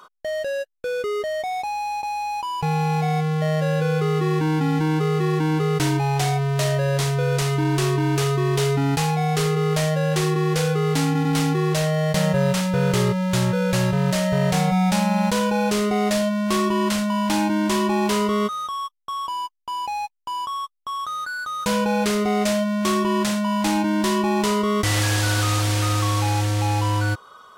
Pixel Song #15
Music, Pixel, short